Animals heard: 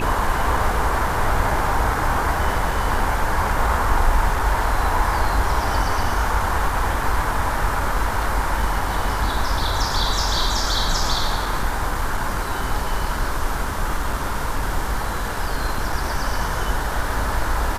Black-throated Blue Warbler, Ovenbird